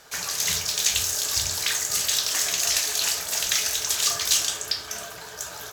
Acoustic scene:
restroom